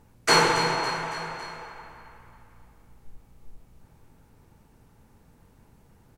Here's one from a series of 'clang' sounds, great for impact moments in trailers & commercials, or to layer up with other sounds. They are somewhat high-pitch, so they might mix well with low frequency drums and impact sounds.
Recorded with Tascam DR-40 built-in-mics, by hitting a railing with a pipe in a stairwell and adding a little bit more reverb in DAW.